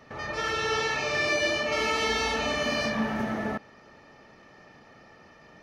A German fire engine with sirens passes by.